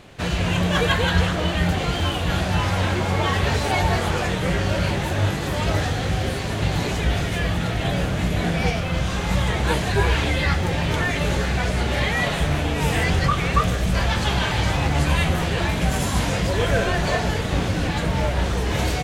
street corner outside club busy people, cars pass wet
people, corner, wet, outside, busy, club, cars, street, pass